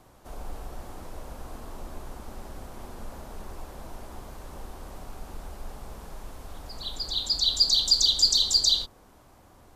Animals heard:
Ovenbird